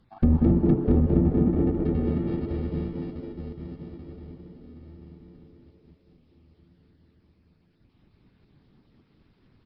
scary background 4
creepy, drama, Gothic, horror, scary, sinister, terrifying, weird